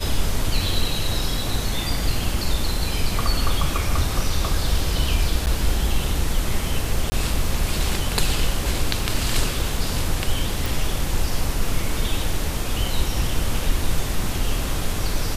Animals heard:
Ovenbird, Red-eyed Vireo, Winter Wren, Yellow-bellied Sapsucker